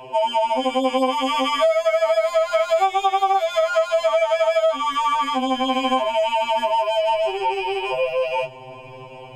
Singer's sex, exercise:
male, scales